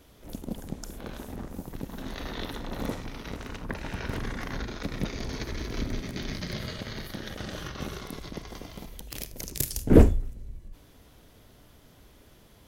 Loathsome peeling
A composite sound effect I made for a writing prompt on my show '100 Words of Astounding Beauty.' It was recorded using a Tascam DR-100 Mk2 and edited using Audacity. It is made up of the sounds of zips, hairties, tearing paper, a comb and the rubbing of flesh.
Feels like a good fit for a creature SFX, useful for horror or SFX.
cocoon, creature, hatching, sound-effect, unzipping, zipping